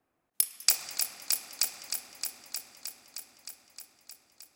Dropped, crushed egg shells. Processed with a little reverb and delay. Very low levels!
crackle, eggshell, ice, drop, crush, splinter, crunch